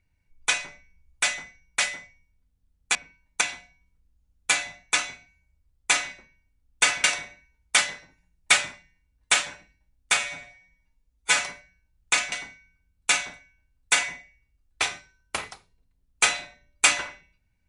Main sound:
hammer